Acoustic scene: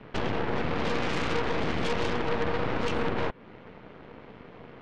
subway